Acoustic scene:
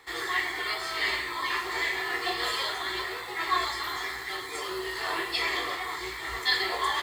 crowded indoor